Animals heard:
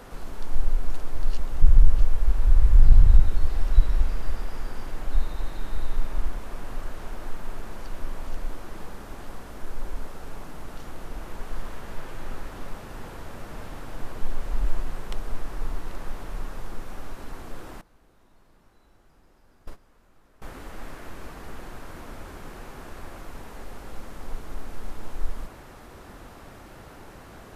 Winter Wren